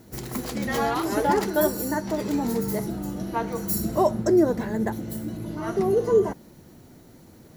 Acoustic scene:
restaurant